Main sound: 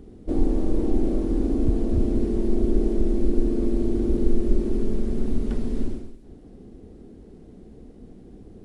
piano